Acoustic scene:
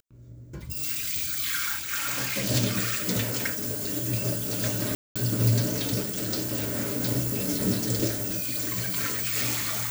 kitchen